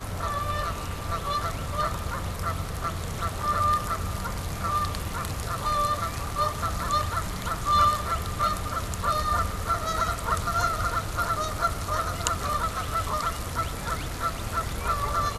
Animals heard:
Canada Goose, Northern Cardinal